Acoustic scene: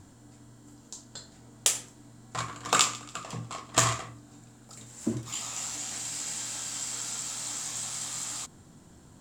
restroom